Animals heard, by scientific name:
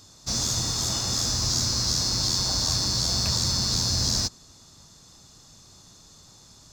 Megatibicen pronotalis